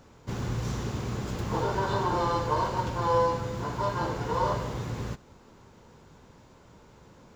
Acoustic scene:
subway